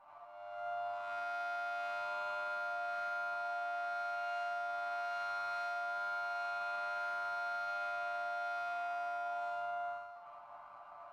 jsyd materialize
Synthesized version of a materialize sound effect used in the 1960s star trek show. I analyzed a recording of the original sound and then synthesized a facsimile using my own JSyd software.
materialize, trek, jsyd, startrek, syd